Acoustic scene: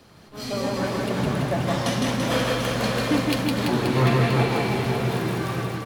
crowded indoor